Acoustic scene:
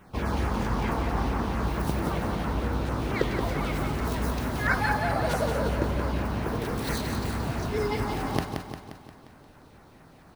park